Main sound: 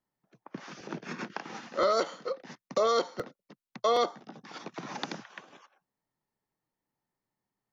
cough